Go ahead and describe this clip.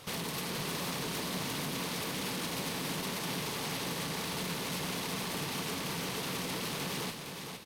Heavy rain on windshield, recorded inside the car.
rain, heavy-rain